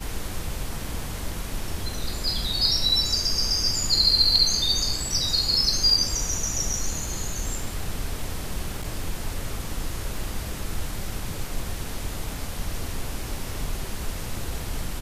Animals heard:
Black-throated Green Warbler, Winter Wren